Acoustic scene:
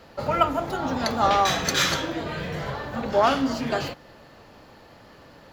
crowded indoor